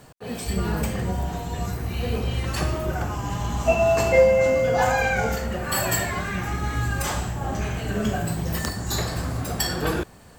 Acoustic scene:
restaurant